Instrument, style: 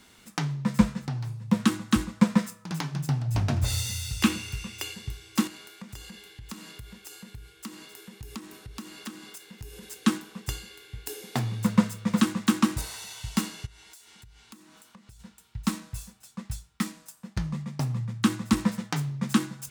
drum kit, rock